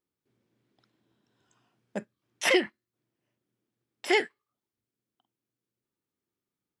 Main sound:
sneeze